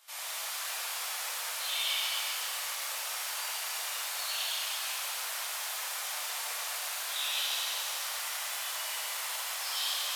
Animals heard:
Hermit Thrush, Red-eyed Vireo